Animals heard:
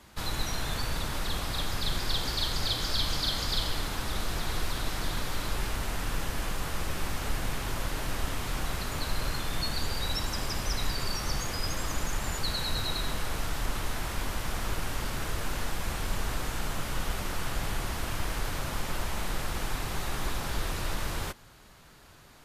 Ovenbird, Winter Wren